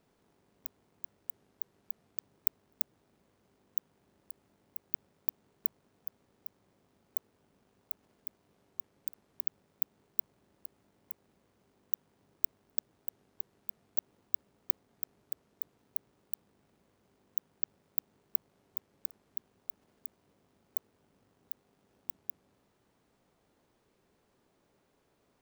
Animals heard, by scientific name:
Cyrtaspis scutata